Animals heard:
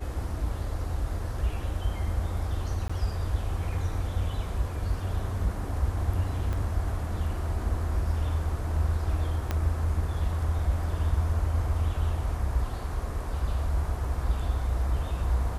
Red-eyed Vireo, unidentified bird